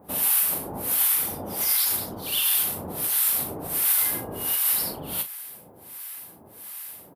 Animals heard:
Blackburnian Warbler, Chestnut-sided Warbler, Eastern Wood pewee, Red-eyed Vireo, Wood Thrush